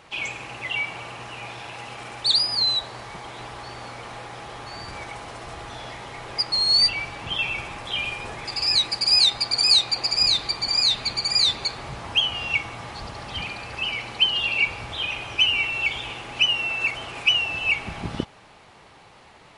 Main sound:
bird chirp